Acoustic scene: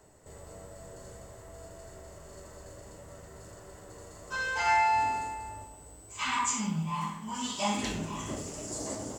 elevator